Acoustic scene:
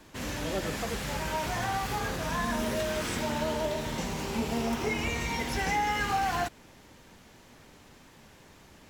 street